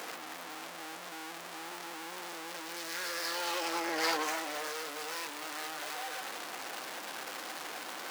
motorcycle dirt bike motocross pass by fast doppler